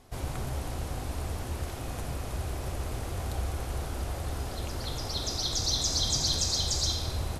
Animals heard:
Ovenbird